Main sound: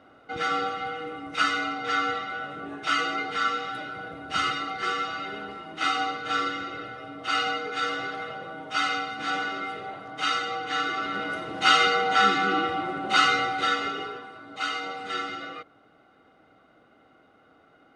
bell